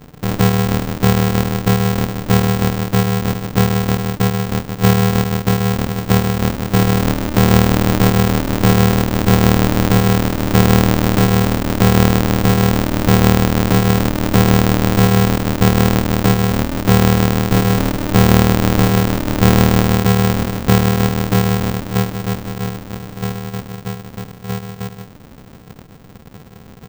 wavestate background fear adventure thriller drama phantom nightmare haunted fearful thrill suspense terror spooky terrifying sinister dramatic scary macabre ghost anxious hell creepy spectre bogey weird atmos delusion grisly Gothic phantasm frightful shady nexpectedly imminent depressive fearing wierd background-sound threatening cellar impending general imaginair symphonic frightened film frightening tonal texture whitenoise